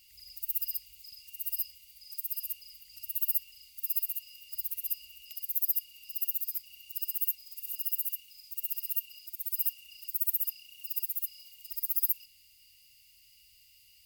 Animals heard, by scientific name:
Platycleis sabulosa